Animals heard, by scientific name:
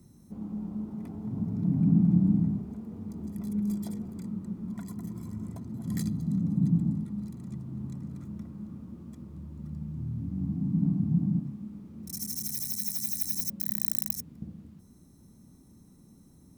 Parnassiana parnassica